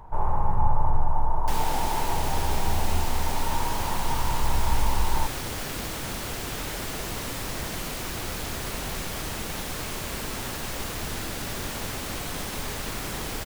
ambienta-soundtrack metaphisical-death
dark synthesized sound bounced out of metaphisical function standalone some years ago, now strongly re-processed in soundforge. It's designed to be placed @ the end of a mix, after overloads and devastations, as 'death sound'tail. This is part of a soundesign/scoring work for a show called "Ambienta": an original performance that will take place next summer in Italy. It's an ambitious project that mix together different artistic languages: body movement, visions, words.. and of course, music and sounds. Maybe useful for someone else.
tension, ambience, cinematic, death, dark, sad, tense, soundesign, scoring, synth, effect, fx, sinister, atmosphere, sound-effect, scary, illbient, bad, abstract, spooky, synthesizer, processed